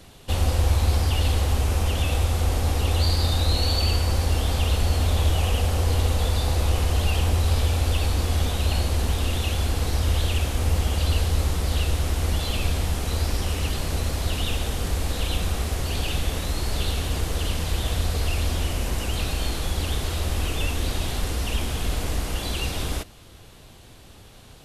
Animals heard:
Eastern Wood-Pewee, Red-eyed Vireo